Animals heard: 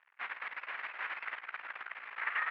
Erckel's Francolin, Hawaii Amakihi